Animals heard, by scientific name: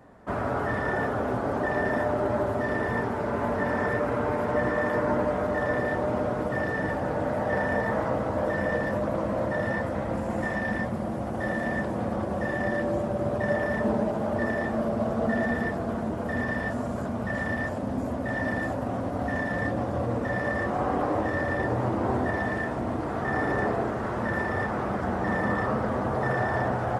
Oecanthus rileyi